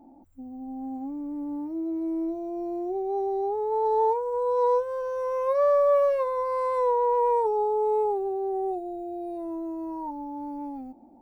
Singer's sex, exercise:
male, scales